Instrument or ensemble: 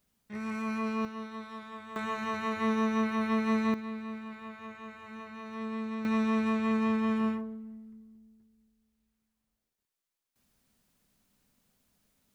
cello